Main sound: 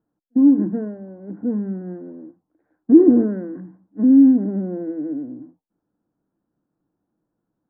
sniff